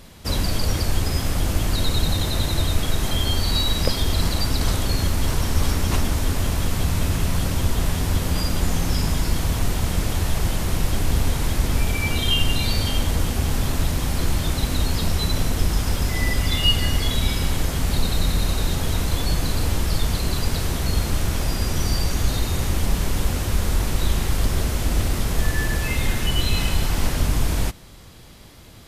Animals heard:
Hermit Thrush, Winter Wren